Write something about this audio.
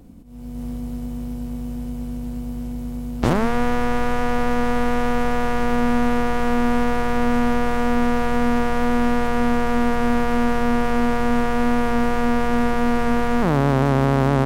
Tascam 246 (FF - STOP)
Induction coil pickup recording of a Tascam 246 four track cassette recorder. Recorded with a Zoom H5 portable recorder and a JrF Induction Coil Pick-up
fx, experimental, electronic, cassette